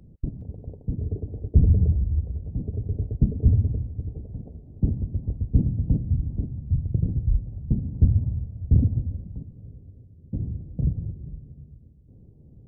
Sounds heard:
gunshot and gunfire, explosion